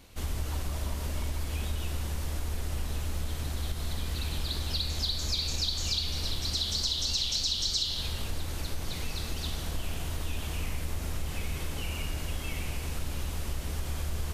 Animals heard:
American Robin, Ovenbird, Scarlet Tanager